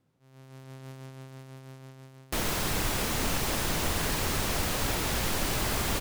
Retro Noise 01
Noise with low tapping sounds in between.
Thank you for the effort.
8bit, computer, cool, effect, game, old, original, retro, sample, school, sound, tune